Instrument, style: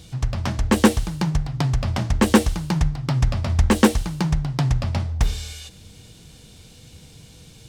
drum kit, rock